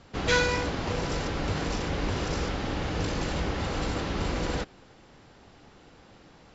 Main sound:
slide rail